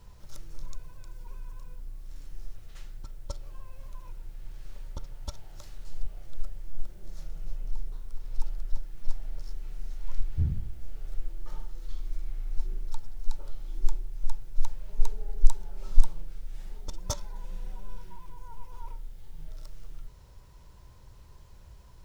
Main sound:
mosquito